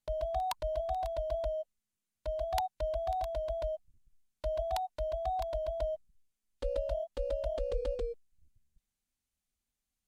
8bit110bpm-40
The 8 Bit Gamer collection is a fun chip tune like collection of comptuer generated sound organized into loops
8, 8bit, bpm, com